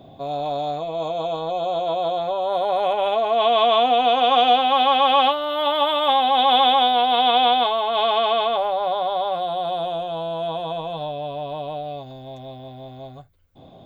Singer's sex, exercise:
male, scales